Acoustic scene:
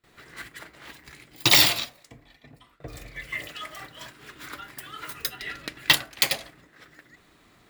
kitchen